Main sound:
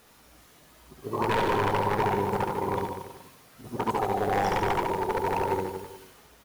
throat clearing